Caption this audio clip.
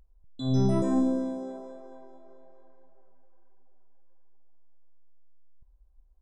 Start Computer
Please enjoy in your own projects! Made in Reason 8.
computer, mac, game, initiate, startup, load, application, interface, windows, boot, chime, pc